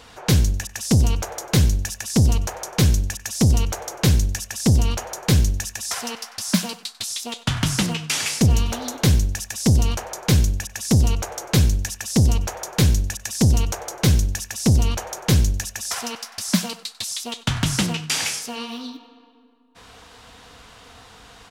Spiryt Beat Loop No.2 96bpm
Electronic beats made from an original sample pack designed using the drum synth on NI Maschine. Processed with high-quality analogue emulation plugins and effects to give it extra punch and character. Enjoy!
Tempo 96 bpm. Beat 2 of 4.
All individual samples can be found in the Spiryt Beats Kit pack.